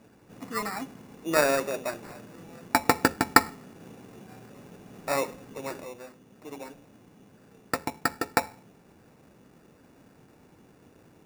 knocking on door
someone knocking on a door softly and then more intensely.
door, foley, knock, knocking